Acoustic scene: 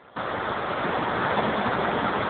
restroom